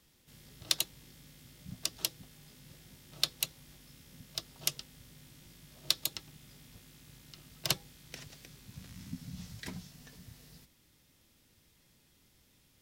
A push button version 1
i have 2 versions